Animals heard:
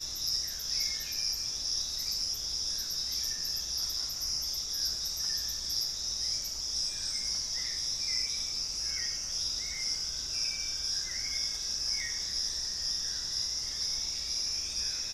Cinnamon-rumped Foliage-gleaner, Dusky-throated Antshrike, Hauxwell's Thrush, Piratic Flycatcher, White-bellied Tody-Tyrant, unidentified bird